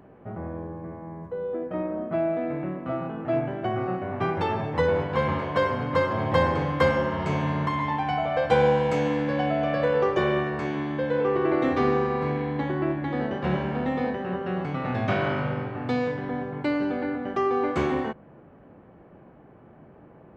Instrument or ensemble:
solo piano